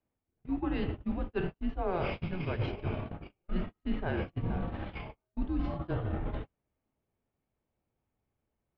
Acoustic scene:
restaurant